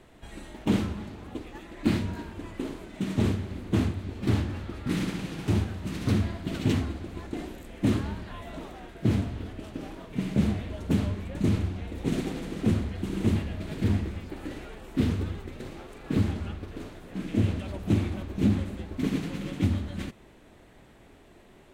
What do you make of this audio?
drums.parade
binaural recording of drums during a street parade. Voices. Recorded with in-ear Soundman OKM mikes. Processed with a hardlimiter at -0.5/+2dB / grabacion binaural de tambores en un desfile
band, binaural, field-recording, parade, sevilla, streetnoise